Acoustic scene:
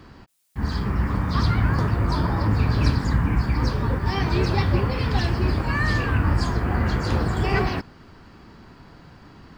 park